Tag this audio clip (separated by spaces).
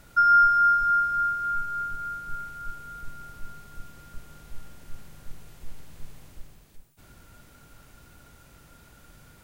bell bells bright f hand instrument percussion single